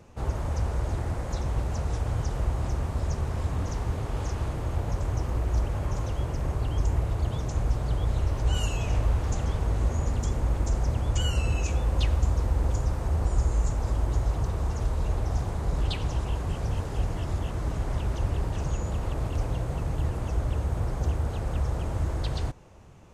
the birds are awake loopable
The rise of bird domination while recording during early morning walk through a nature trail with the Olympus DS-40/Sony Mic.
animal, bird, birdsong, field-recording, song, walking